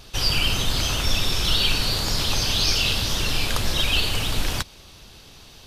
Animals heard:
Indigo Bunting, Ovenbird, Red-eyed Vireo